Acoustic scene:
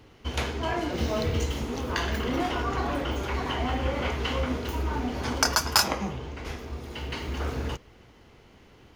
restaurant